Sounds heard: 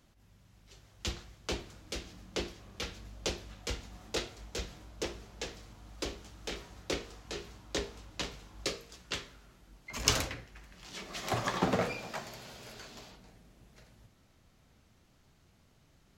door open close, footsteps